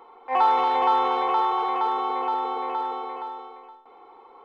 GT2 DMajorBssC
Triad Dmajor/C chord played with an electric guitar with a bit of distortion and a strong short-time delay.
chord, dmajor, guitar, major, processed